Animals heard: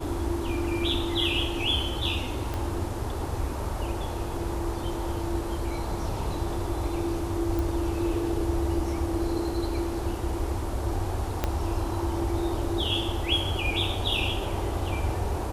Baltimore Oriole, Scarlet Tanager